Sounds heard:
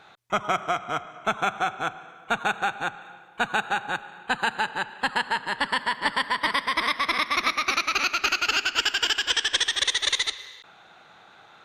laughter, human voice